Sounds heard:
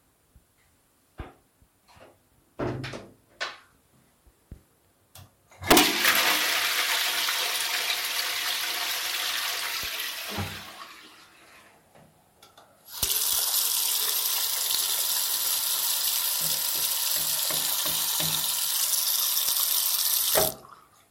door open close, running water, toilet flushing